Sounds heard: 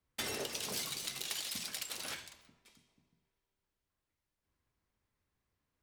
shatter, glass